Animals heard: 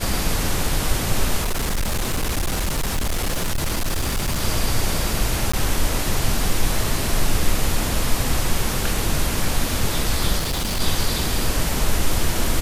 Dark-eyed Junco, Ovenbird